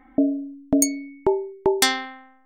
3sujkowski cim2010
For this song i have generated a "Pluck" sound with the software Audacity, and a "Risset Drum" sound, and i've changed the speed. Next i have copy the sound and mixed the songs together in order to get a short sound like if it was played on a instrument.